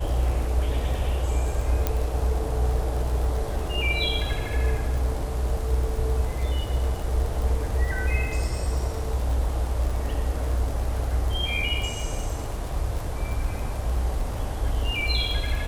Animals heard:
Wood Thrush